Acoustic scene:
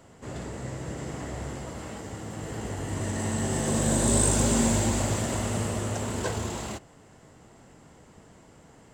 street